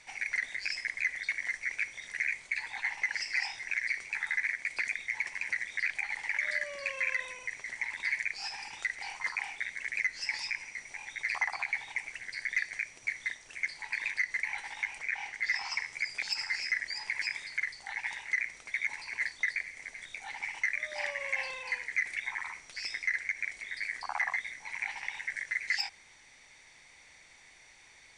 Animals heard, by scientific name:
Boana raniceps, Dendropsophus minutus, Dendropsophus nanus, Phyllomedusa sauvagii, Physalaemus albonotatus